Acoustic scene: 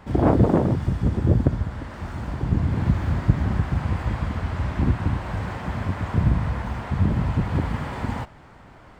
street